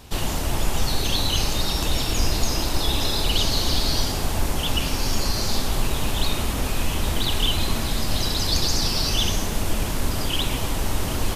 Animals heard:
Black-throated Blue Warbler, Chestnut-sided Warbler, Eastern Wood pewee, Indigo Bunting, Red-eyed Vireo